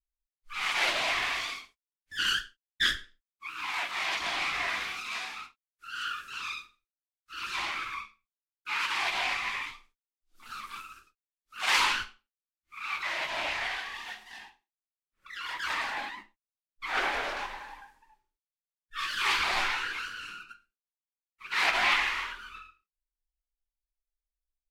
Screeching Tyres
A sequence of 16 tyre squeals that might be a useful accompaniment in a car chase scene. Each of the squeals is separated by some silence so should be easy to edit. All of the squeals go from right to left; just flip the channels if you need the opposite. If you need mono, mix the two channels together, there shouldn't be any phase cancellation issues.
These have actually been created by dragging a rubber hot water bottle over a tiled floor - this is an old Foley trick.
Recorded using a pair of Sennheiser MKH 8040s in XY configuration.
car-chase, screeching-tires, screeching-tyres, squealing, squealing-tyres, tires